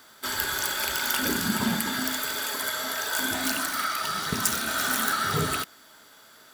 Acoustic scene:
restroom